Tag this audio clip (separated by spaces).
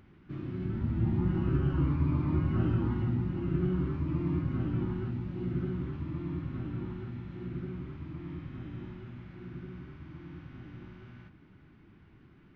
ghost granular